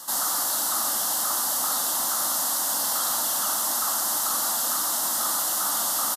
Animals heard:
Unknown Mammal